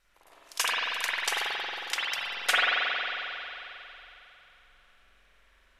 JBF Squirrel Climb